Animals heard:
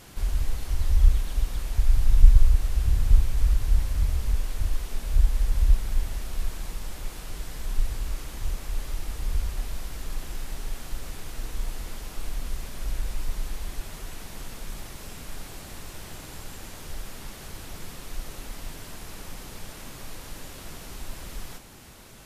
Cassin's Finch